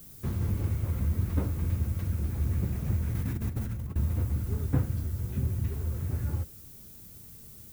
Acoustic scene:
bus